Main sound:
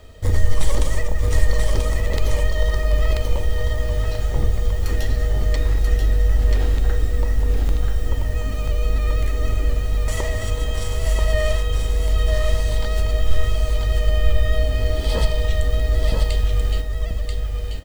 mosquito